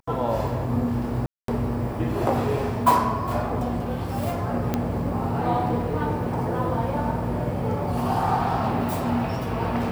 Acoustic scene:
cafe